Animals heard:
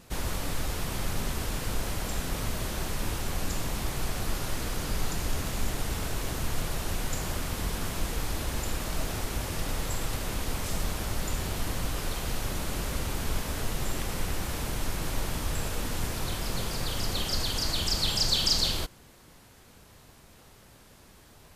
Blackburnian Warbler, Ovenbird